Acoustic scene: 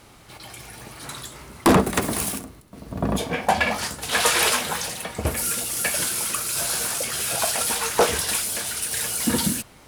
kitchen